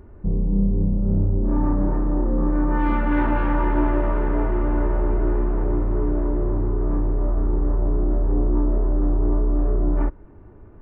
Ominous and Deep Ambience
I was just going through my sounds, when I decided "Hey... I'm gonna release this." So here you all go! I'm really proud of how this turned out. This, as you can tell, is a deep eerie ambience loop. It can be used for anything you want. I like to leave things up to the imagination of the audience.
HOW IT WAS MADE:
Software used:
-FL Studio 20
-Harmor
-Harmless
-Fruity Parametric EQ 2
-ValhallaRoom
So basically what I did was get a low pitch sawtooth waveform, put it through some effects like harmonization, a low pass filter with high resonance, a phaser, and a load of distortion. The main synth is made with Harmor. (Yes, this is all one synth. It just has a lot of dynamics.) I then processed it with some EQing. What made this sound what it is would be the reverb. I put 2 layers of ValhallaRoom on the synth. One has a very short decay time, and gives it texture. The other gives it the atmosphere. To add some more depth, for the final touch, I layered a sub-bass underneath it.